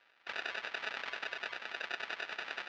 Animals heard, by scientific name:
Tettigonia viridissima